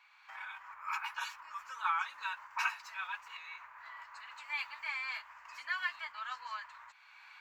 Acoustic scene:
car